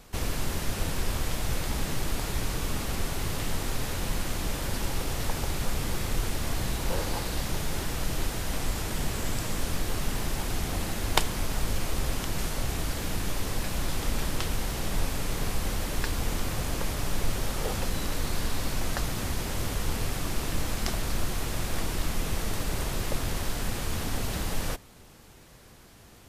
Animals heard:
Black-throated Blue Warbler